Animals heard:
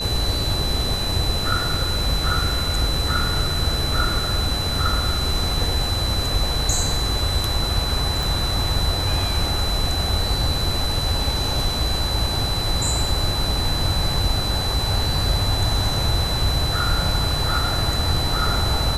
American Crow, unidentified bird